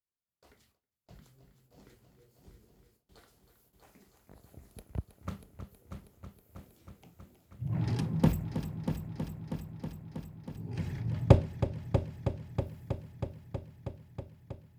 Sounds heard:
footsteps, wardrobe drawer open close